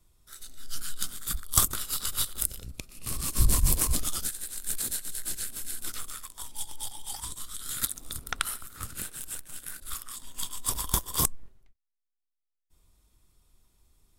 Brushing teeth
dental, cleaning, water, hygiene